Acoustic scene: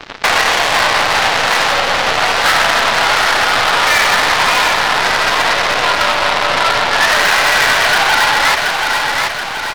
crowded indoor